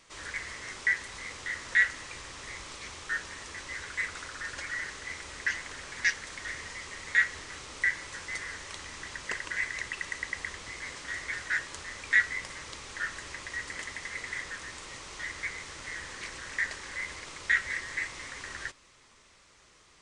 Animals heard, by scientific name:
Boana bischoffi